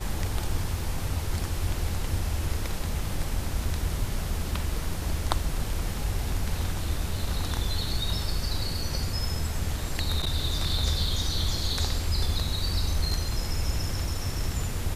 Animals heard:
Ovenbird, Winter Wren